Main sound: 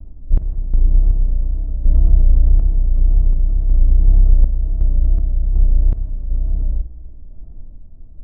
car